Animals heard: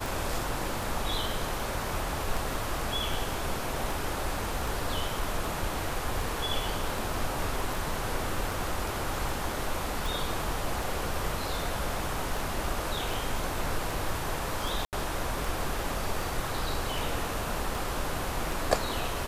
Black-throated Green Warbler, Blue-headed Vireo